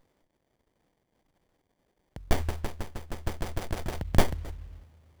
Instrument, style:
drum kit, funk